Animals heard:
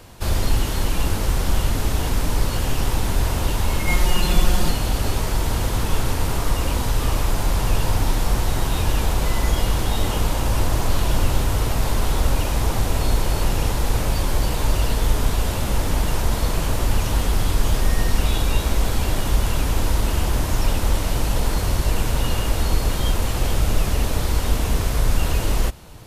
Black-capped Chickadee, Hermit Thrush, Red-eyed Vireo